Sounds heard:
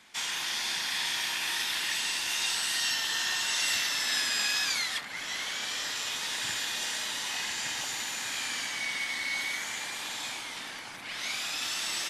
sawing, tools